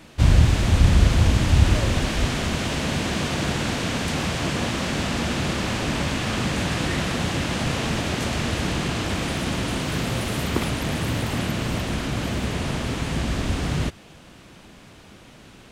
A wonderful background of a busy college campus during finals week. I love how the scattered fragments of conversation show inspiration in young people. You will also hear some beautiful wind, footsteps, and some recently arrived spring migrants who are just as excited about the new semester and the humans.
Recorded in April of 2017 in a beautiful wooded walking path in the middle of a major Midwest University. Listen, enjoy, and think back to the times when we were young, and excited about the future....about learning new things....
I find this snapshot quite inspiring and invigorating.
Recorded with Sound Devices 702 and the AMAZING Audio Technica BP4025 STEREO MICROPHONE.